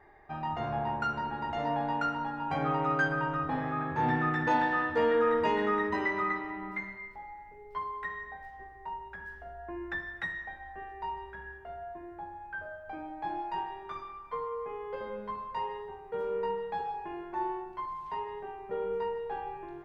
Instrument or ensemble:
solo piano